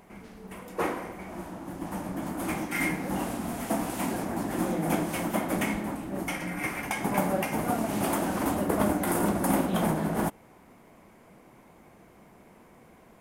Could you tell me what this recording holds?
17.03.2016: around 15.20. Ambience from the medical center in Bydgoszcz (Poland). Recording made by my student Joanna Janiszewska.
waiting-room, fieldrecording, waiting, chatting, outpatient-clinic, Bydgoszcz, medical-center, Pozna, ambience, NFZ